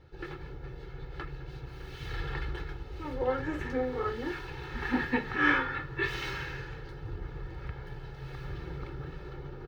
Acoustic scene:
elevator